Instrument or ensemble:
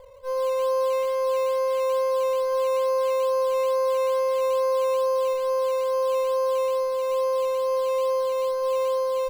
baroque soprano recorder